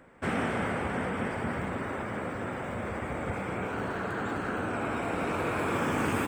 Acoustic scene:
street